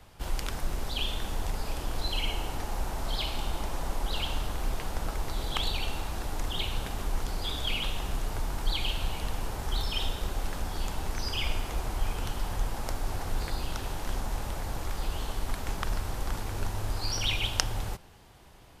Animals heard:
Red-eyed Vireo